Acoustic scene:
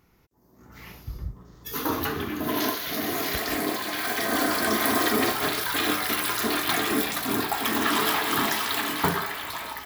restroom